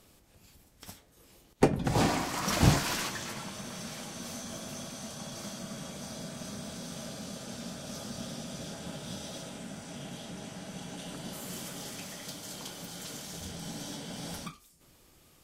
Peeing into the toilet bowl.
and in the included documentation (e.g. video text description with clickable links, website of video games, etc.).
urination, urinating